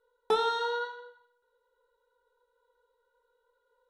lil bender
Funny banjo pluck bending upward